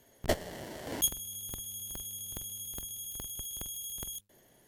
%Chip Mess1
The CPU of this keyboard is broken, but still sounding. The name of the file itself explains spot on what is expected.
homekeyboard, 16, sample, hifi, 44, from, lofi